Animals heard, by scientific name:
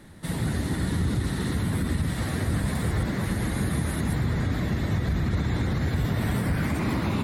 Haemopsalta aktites